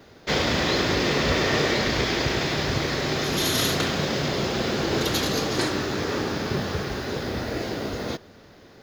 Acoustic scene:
residential area